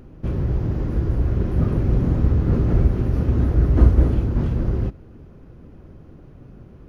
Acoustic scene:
subway